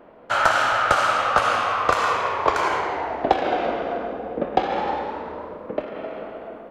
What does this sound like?
Creative Tempo Clock
clock, clockwork, creative, experimental, metronome, tempo, tick, tock